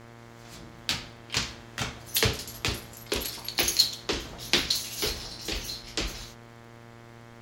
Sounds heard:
footsteps, keychain